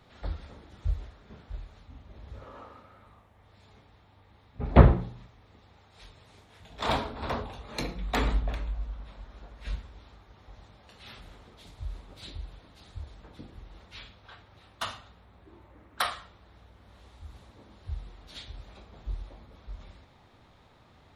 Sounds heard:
footsteps, light switch, wardrobe drawer open close, window open close